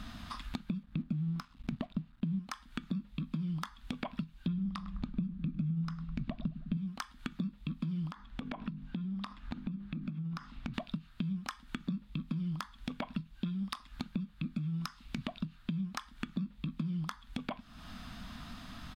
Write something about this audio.
some crappy beatboxing 107bpm